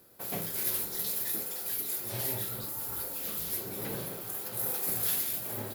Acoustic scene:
restroom